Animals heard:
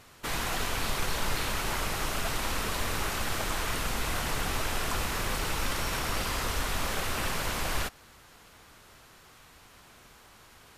Black-throated Green Warbler, Ovenbird